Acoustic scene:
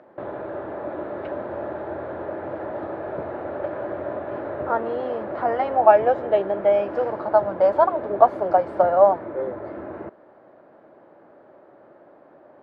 car